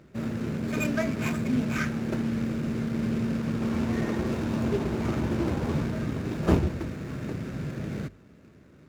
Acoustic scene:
subway